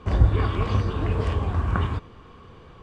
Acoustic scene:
park